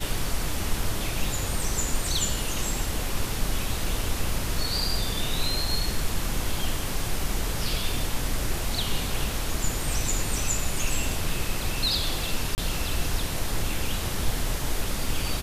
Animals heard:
Black-throated Green Warbler, Blackburnian Warbler, Blue-headed Vireo, Eastern Wood pewee, Ovenbird, Red Squirrel, Red-eyed Vireo